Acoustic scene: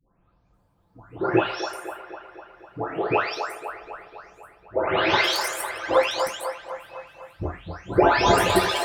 kitchen